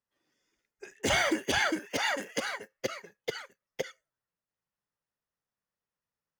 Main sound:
cough